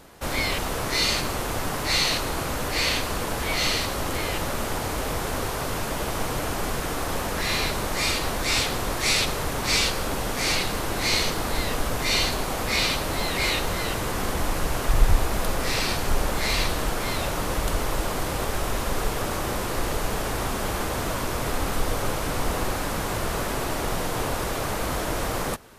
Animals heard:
Steller's Jay